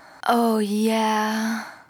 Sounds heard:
female speech and woman speaking, speech, human voice